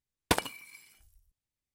Me dropping a piece of concrete off my deck onto a concrete patio below.